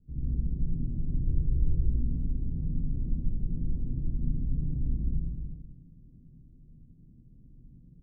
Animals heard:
Hermit Thrush, Ovenbird, Red-eyed Vireo